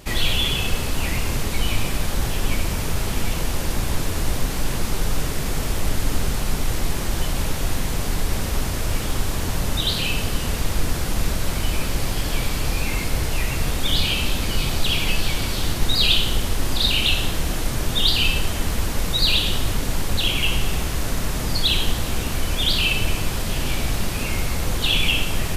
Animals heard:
American Robin, Ovenbird, Red-eyed Vireo